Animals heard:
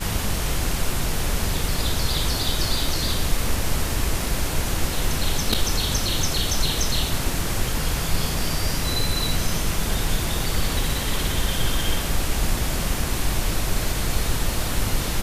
Black-throated Green Warbler, Hairy Woodpecker, Ovenbird